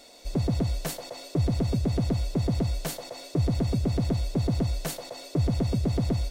noisy dubstep loop
just a short drum loop :)
drum, 120bpm, drums, dubstep, loop, synthesizer